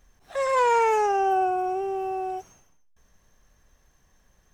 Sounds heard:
dog, domestic animals and pets, animal